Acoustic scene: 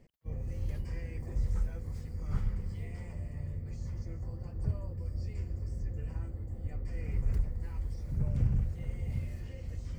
car